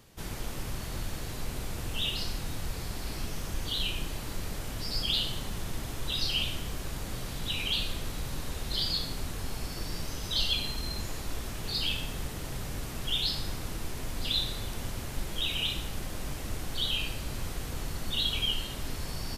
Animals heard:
Black-throated Green Warbler, Red-eyed Vireo